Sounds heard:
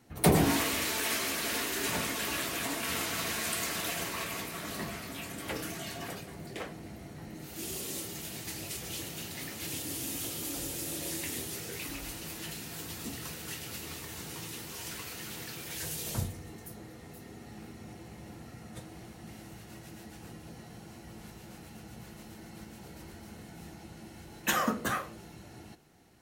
footsteps, running water, toilet flushing